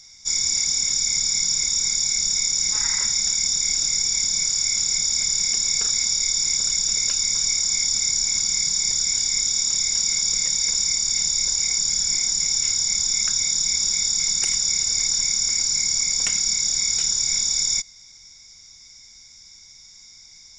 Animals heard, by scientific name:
Boana albopunctata